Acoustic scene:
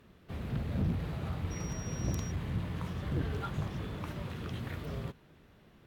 residential area